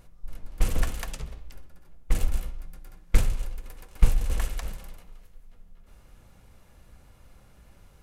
deur theaterzaal
house-recording, domestic, home, indoor